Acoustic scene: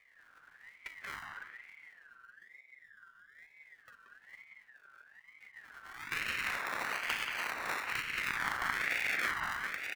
restroom